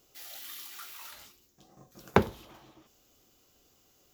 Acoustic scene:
kitchen